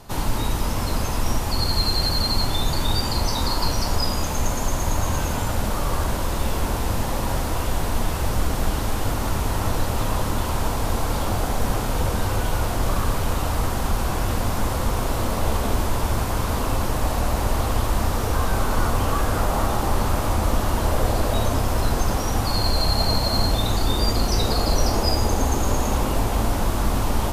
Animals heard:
Winter Wren